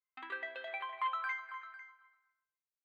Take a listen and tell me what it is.
Jingle Win Synth 05
An uplifting synth jingle win sound to be used in futuristic, or small casual games. Useful for when a character has completed an objective, an achievement or other pleasant events.
achievement, celebration, electric, futuristic, game, gamedev, gamedeveloping, games, gaming, indiedev, indiegamedev, jingle, sci-fi, sfx, succes, synth, video-game, videogames, win